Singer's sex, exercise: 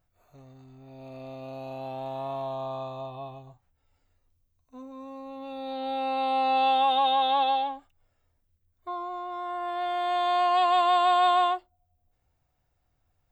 male, long tones